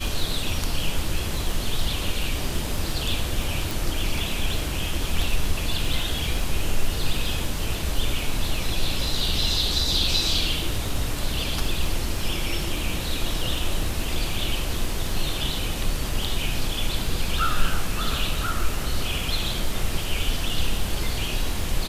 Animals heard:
American Crow, Ovenbird, Red-eyed Vireo, Song Sparrow